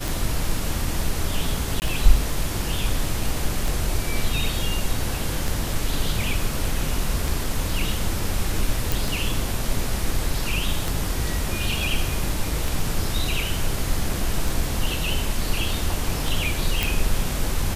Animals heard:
Hermit Thrush, Red-eyed Vireo